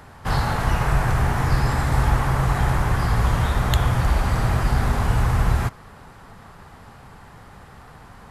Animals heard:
Gray Catbird